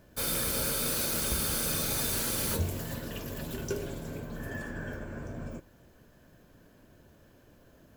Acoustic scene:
restroom